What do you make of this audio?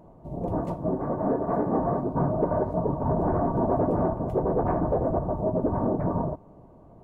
lastra percussion thunder
thunder percussion - lastra orchestral instrument
thunder, lastra, storm, lightning, thunderbolt